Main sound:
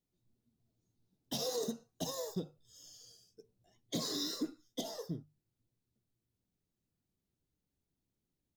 cough